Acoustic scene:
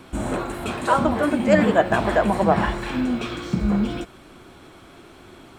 restaurant